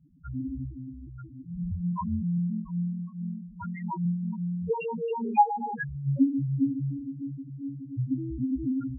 Pad Arp Trap, 110 BPM